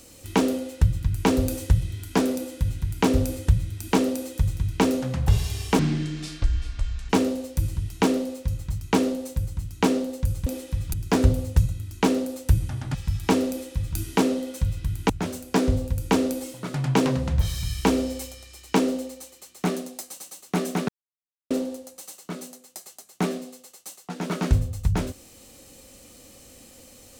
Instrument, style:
drum kit, rock